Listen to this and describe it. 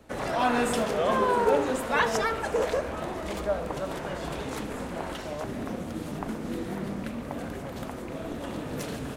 22.10.2011: about 9 p.m. Polwiejska street (the famous promenade in Poznan). Ambience of the Saturday evening Polwiejska: walking people, skates, conversation - general hubbub.
ambience, boardwalk, field-recording, people, poland, poznan, promenade, skate, steps, street, voices